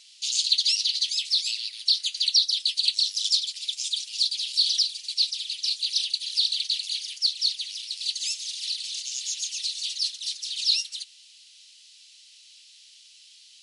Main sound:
bird chirp